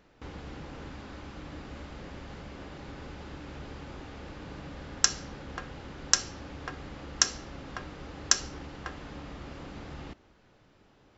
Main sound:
valve